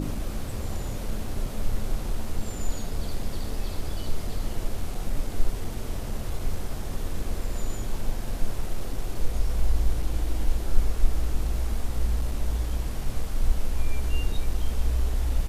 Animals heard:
Hermit Thrush, Ovenbird